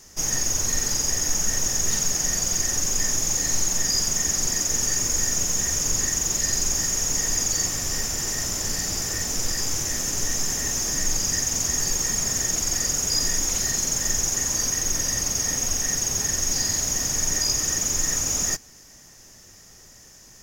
Forest Morning #2
Stereo field recording taken at 6:15AM deep in the woods of rural North Carolina on the eastern seaboard of the United States. Largely free of human sounds.